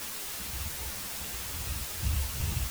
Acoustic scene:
park